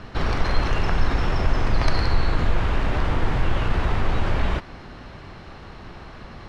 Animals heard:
Winter Wren